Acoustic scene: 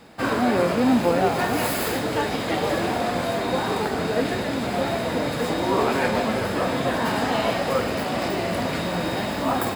crowded indoor